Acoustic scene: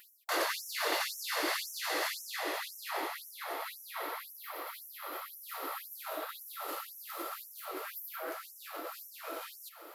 subway station